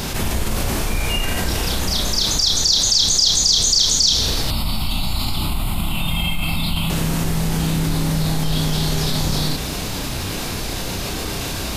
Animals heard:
Chestnut-sided Warbler, Ovenbird, Red-eyed Vireo, Wood Thrush